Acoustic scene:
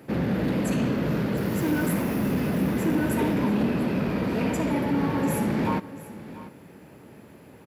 subway station